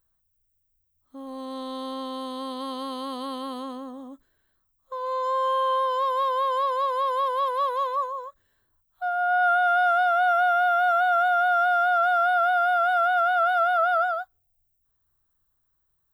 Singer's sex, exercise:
female, long tones